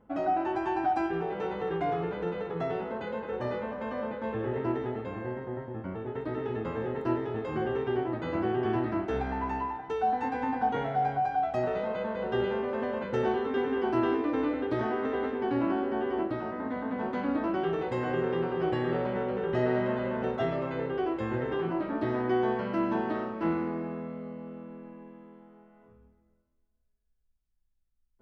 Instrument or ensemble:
solo piano